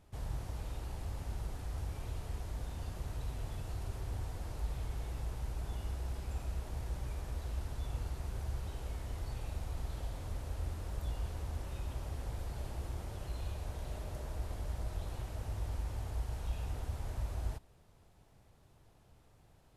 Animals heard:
Red-eyed Vireo